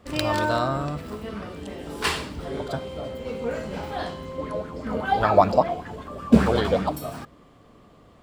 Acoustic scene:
restaurant